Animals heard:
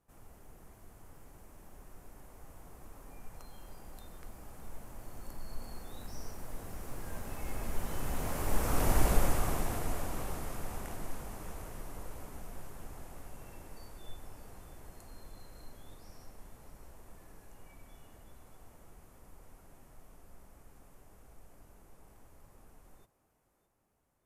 Black-throated Green Warbler, Hermit Thrush